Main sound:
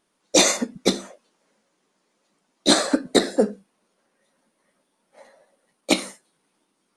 cough